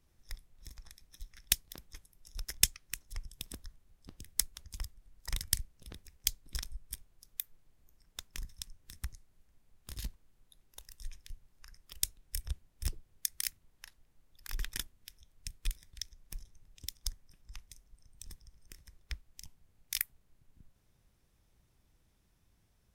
Pad lock being picked